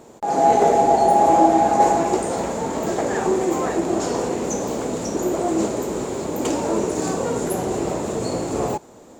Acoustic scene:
subway station